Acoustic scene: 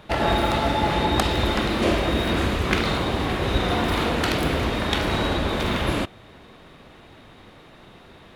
subway station